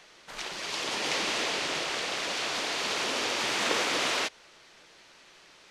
The sound of gentle beach waves recorded in Jersey, (Channel Islands).
Recorded on a Sharp MD SR-40H mini disc with a Audio Technica ART25 stereo microphone.